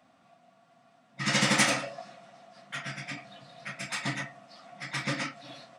bathroom handle got stuck have to record dat
ableton-live, field-recording, home-recording